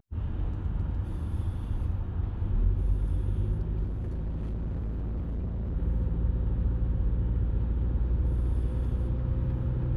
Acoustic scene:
car